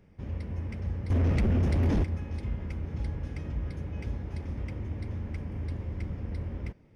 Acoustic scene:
car